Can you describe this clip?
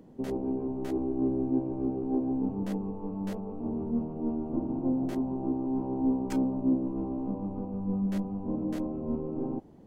Lost Moon's -=- Cosmic Forest
A loww-gravity piece of relaxing work from a while back..